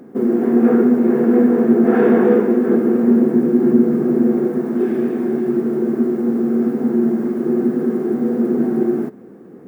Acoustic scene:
subway